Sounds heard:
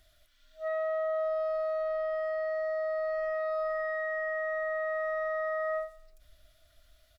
wind instrument and woodwind instrument, musical instrument, music